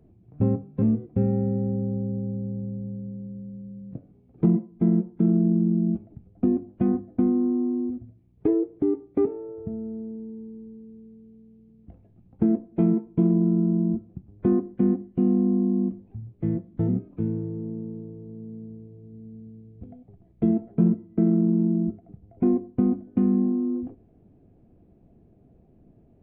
Fmaj7 jazzy 120bpm
chords, guitar, jazz